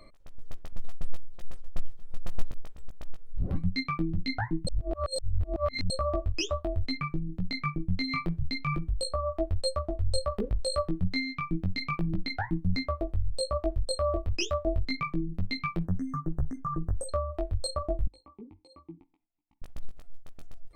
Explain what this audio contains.
120bpm bleepy loop. Made on a Waldorf Q rack.